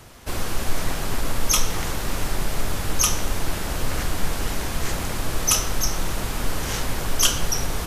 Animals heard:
Red Squirrel